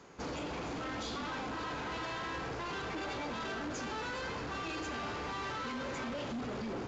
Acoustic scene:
subway station